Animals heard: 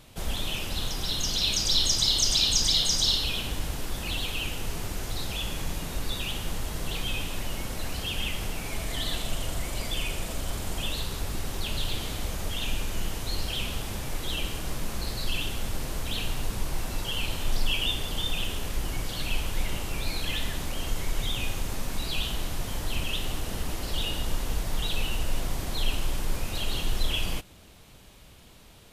Ovenbird, Red Squirrel, Red-eyed Vireo, Rose-breasted Grosbeak